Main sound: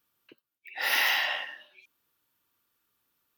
sigh